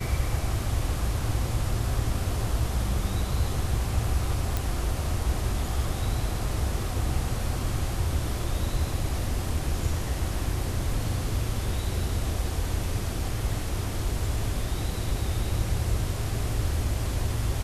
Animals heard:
Pileated Woodpecker